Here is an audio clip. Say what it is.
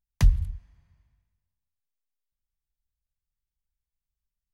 kik9b-wet
experimental, hits, idm, kit, techno